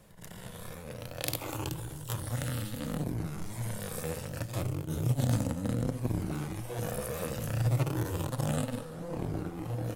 Rotate metal 1
Recorded with H4n - Rotating two bits of aluminium in a circular motion.
circular, stereo, ring, rotate, soft, metal